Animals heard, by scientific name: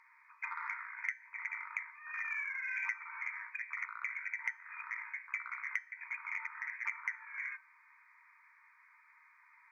Dendropsophus minutus, Leptodactylus podicipinus, Phyllomedusa sauvagii, Physalaemus albonotatus, Pithecopus azureus